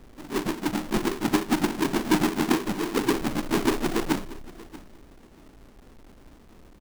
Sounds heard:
whoosh and swoosh and swish